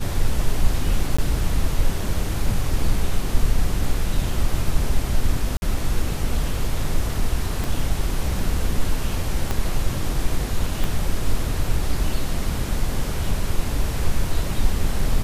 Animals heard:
Red-eyed Vireo